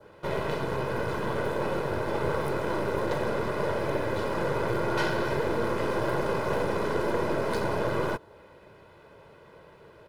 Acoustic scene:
subway station